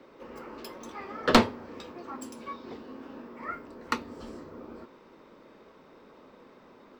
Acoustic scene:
kitchen